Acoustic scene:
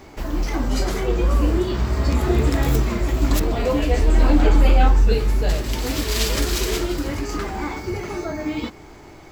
crowded indoor